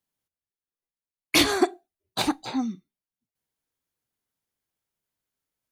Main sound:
throat clearing